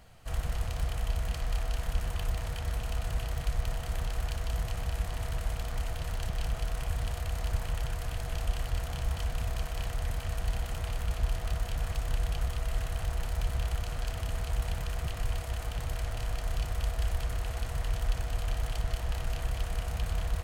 old ventilator at home.
device: zoom h2